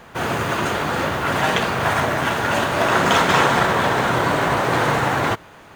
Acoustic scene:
residential area